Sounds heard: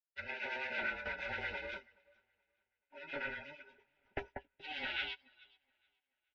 insect, wild animals, animal